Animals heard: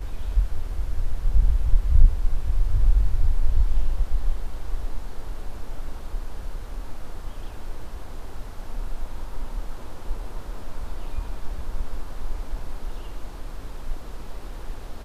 Red-eyed Vireo